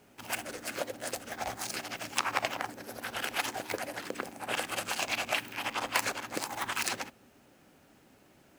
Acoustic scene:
restroom